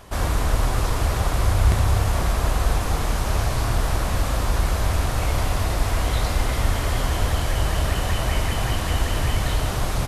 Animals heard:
Northern Cardinal